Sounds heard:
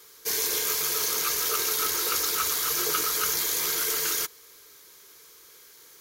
footsteps, running water